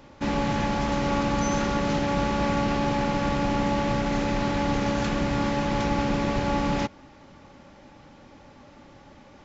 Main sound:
fan